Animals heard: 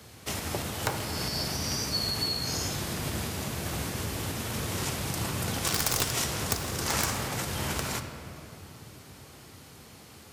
Black-throated Green Warbler